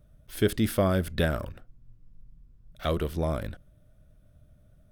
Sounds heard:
male speech and man speaking, speech, human voice